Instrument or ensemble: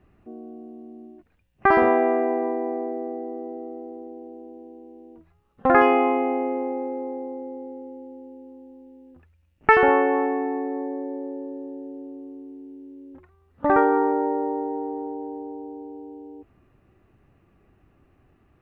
electric guitar